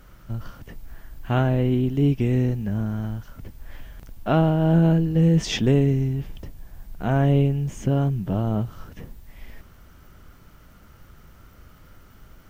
Stille Nacht - I try to sing
My try to "sing" for the user zostar. It's the german version of Silent Night.
I don't think I'm a good singer but I wanted to help her so much!
But if you send me your project where you use this or parts of it I will be very glad!
Made with my voice and recorded with a cheap microphone in Audacity.
christmas, german, heilige, nacht, night, silent, song, stille